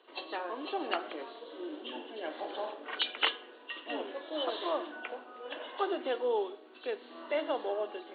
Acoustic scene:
restaurant